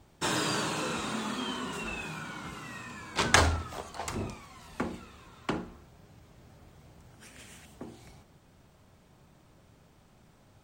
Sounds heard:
vacuum cleaner, window open close